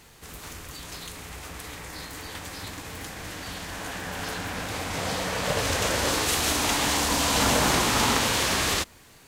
panphilova rainy morning 9am sunday
Noise of the Panphilova street, Omsk, Russia. 9am, sunday. Rain. Noise of cars and truck.
XY-stereo.
morning, car, athmosphere, noise, rain, street